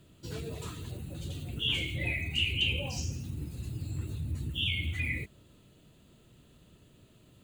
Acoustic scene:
park